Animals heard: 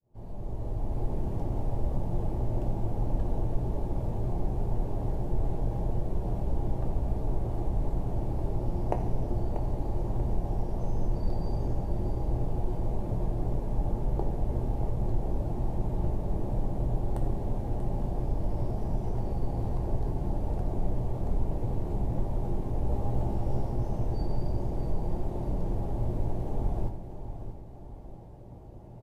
Black-throated Green Warbler